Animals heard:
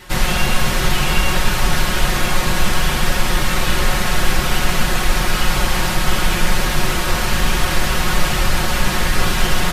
Unknown